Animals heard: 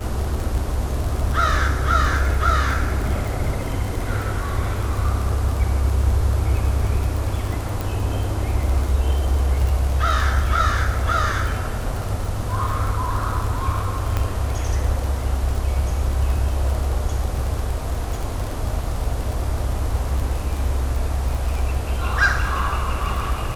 American Crow, Downy Woodpecker, unidentified bird